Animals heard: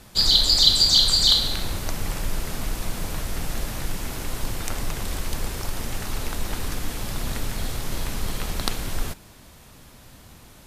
Ovenbird